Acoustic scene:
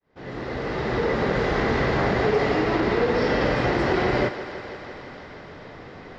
subway station